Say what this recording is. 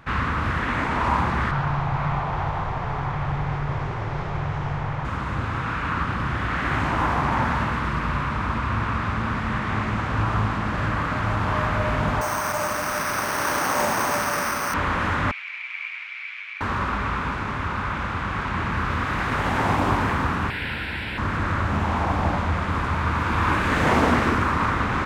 City Highway Busy
Busy, City, Highway